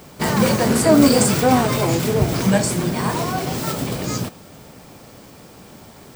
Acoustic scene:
crowded indoor